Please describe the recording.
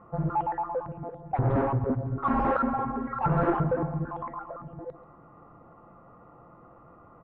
Water in the Cpu
industrial, loops, cpu, loop, fruity, robot, synthesizer, water, 64bpm